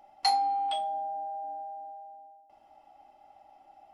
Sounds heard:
doorbell, door, domestic sounds and home sounds, alarm